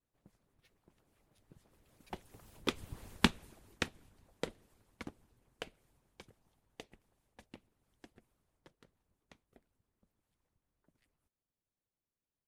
sound of steps on stairs in a street